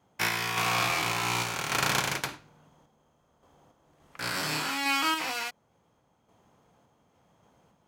school bus truck ext back door open, close metal creak groan long
bus, ext, groan, creak, door, school, close, back, open, truck, long